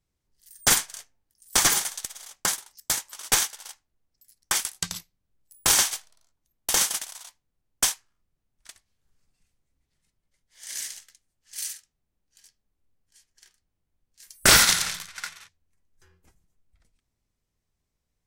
Dropping some mad cash. I drop some coins on a metallic surface, move them, do things to them, unspeakable things.
Recorded with Zoom H2. Edited with Audacity.
money, crash, bash, metal, roll, h2, drop, bashing, zoom, smash, dime, pling, fall, zoom-h2, falling, coins, contact, nickle, rolling, metallic, metals, bling